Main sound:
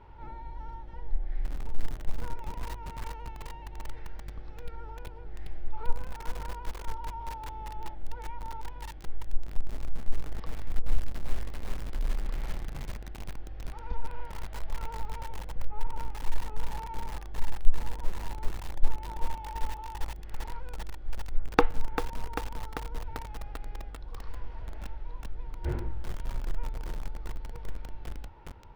mosquito